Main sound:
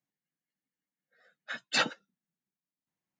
sneeze